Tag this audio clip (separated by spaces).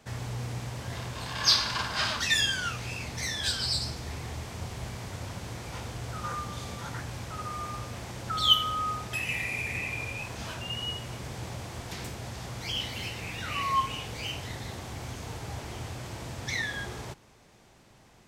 aviary bird birds exotic field-recording parrot tropical zoo